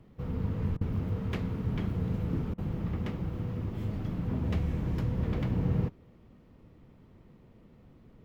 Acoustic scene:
bus